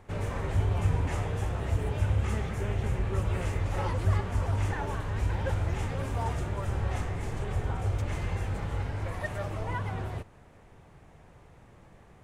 The chatter of the crowd and the announcer's voice at a minor league baseball game in Lancaster, PA, USA.
During this segment an inning ends and some between-inning entertainment occurs- "big-glove" boxing. It's a couple of kids with enormous boxing gloves fighting for about one minute.
You can hear two girls chatting about the ball club mascot, "Cylo", who clowns around with the audience.
As for the actual game, there may be the sound of a hit ball early in the recording.
ambience, ambient, baseball, field-recording, league, minor, stands